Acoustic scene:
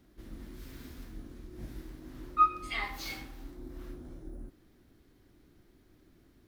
elevator